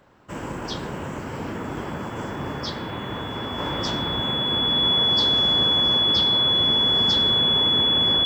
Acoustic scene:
residential area